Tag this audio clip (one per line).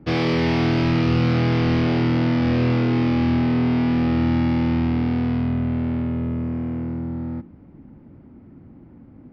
Distortion
Electric-Guitar
Melodic